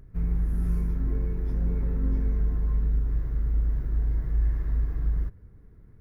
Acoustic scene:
car